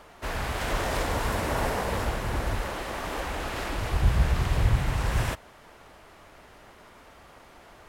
Seaside Stereo 1
Raw recording of the seaside. Edited with Audacity.